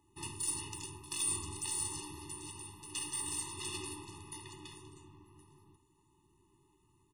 Pitch, time stretch an Doppler processes plus re-verb, for the final job. Created for a live music based performance ("Els amants de Lilith" -Lídia Pujol 2007)
terror, chain